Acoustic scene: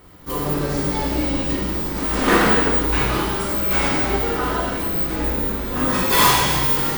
cafe